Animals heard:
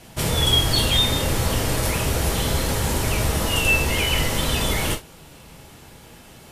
Black-headed Grosbeak, Hermit Thrush